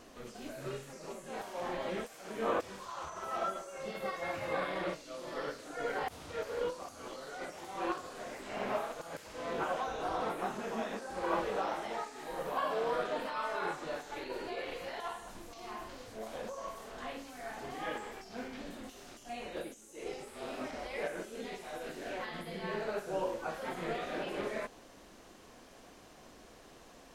crowd int high school hallway tight light active seniors and some close lockers2